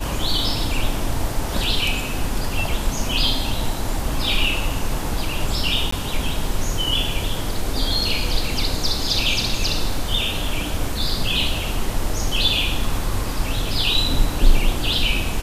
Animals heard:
Black-capped Chickadee, Ovenbird, Red-eyed Vireo